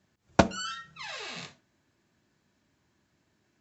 Door opening with a knock
Chirp, Door, knock, open, opening